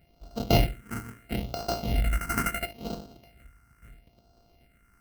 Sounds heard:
footsteps, phone ringing